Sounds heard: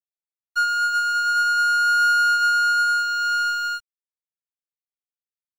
wind instrument and woodwind instrument, musical instrument, music